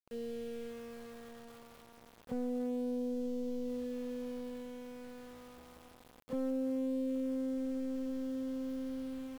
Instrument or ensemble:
electric guitar